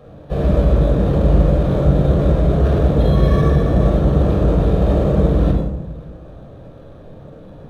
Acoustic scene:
subway station